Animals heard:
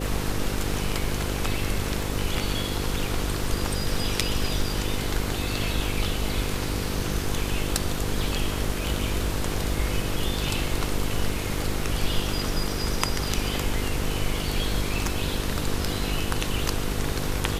American Robin, Red-eyed Vireo, Wood Thrush, Yellow-rumped Warbler